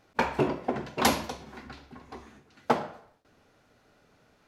open toolkit case
Opening a toolkit box. A bit of natural room reverberation is present.
Recorded with Oktava-102 microphone and Behringer UB1202 mixer.
rattle, metal, case, craft, box, toolkit